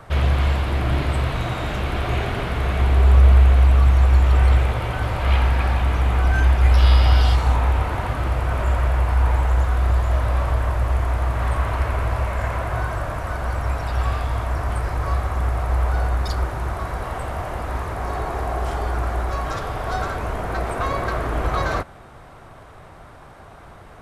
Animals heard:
Canada Goose, Red-winged Blackbird, Song Sparrow